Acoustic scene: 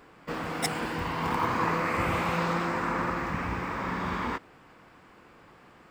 street